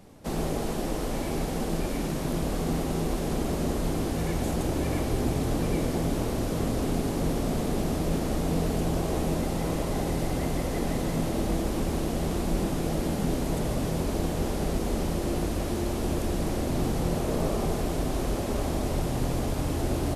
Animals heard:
White-breasted Nuthatch